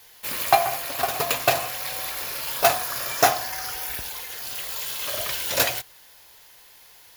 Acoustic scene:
kitchen